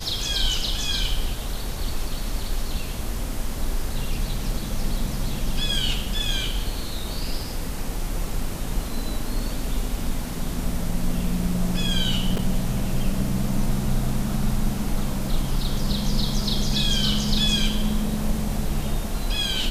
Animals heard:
Black-throated Blue Warbler, Black-throated Green Warbler, Blue Jay, Ovenbird